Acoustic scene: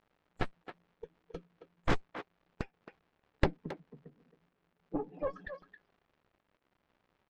restroom